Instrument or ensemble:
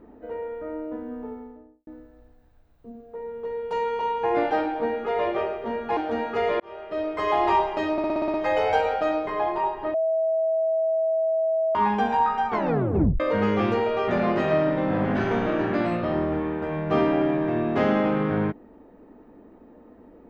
solo piano